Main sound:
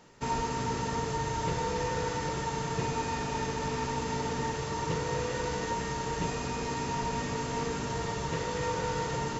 slide rail